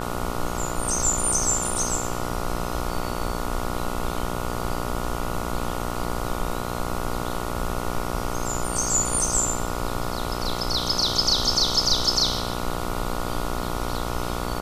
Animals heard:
Black-throated Green Warbler, Blackburnian Warbler, Eastern Wood pewee, Ovenbird